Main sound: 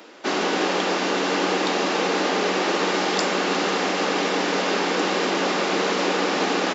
pump